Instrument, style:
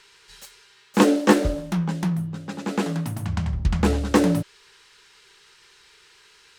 drum kit, hiphop